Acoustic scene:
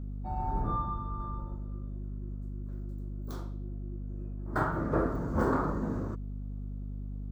elevator